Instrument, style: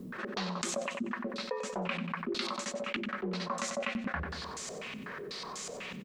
drum kit, funk